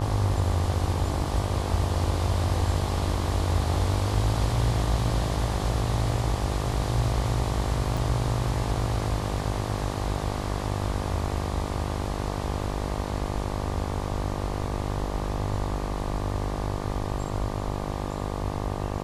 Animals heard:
unidentified bird